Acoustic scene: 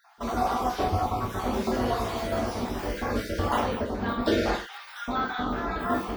cafe